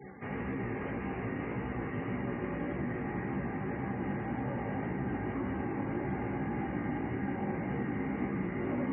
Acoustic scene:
subway